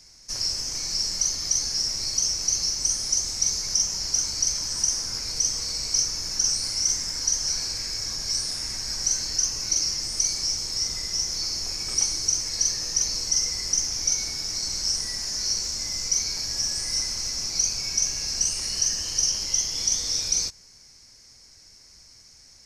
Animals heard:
Buff-throated Woodcreeper, Dusky-capped Greenlet, Dusky-throated Antshrike, Hauxwell's Thrush, Long-billed Woodcreeper, Plain-winged Antshrike, Thrush-like Wren